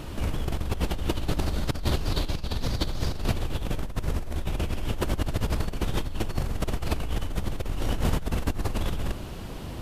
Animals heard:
Black-throated Green Warbler, Ovenbird, Red-eyed Vireo